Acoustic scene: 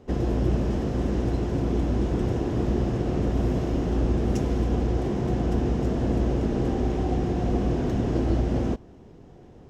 subway